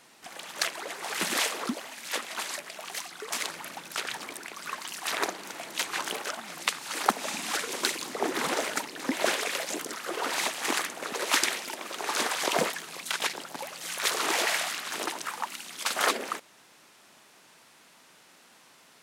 walking on shallow water. Shure WL183, Fel preamp, PCM M10 recorder. Recorded in an inlet near Las Negras (Almeria, S Spain)